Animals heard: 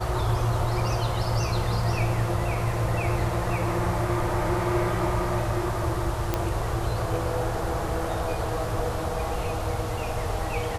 Common Yellowthroat, Northern Cardinal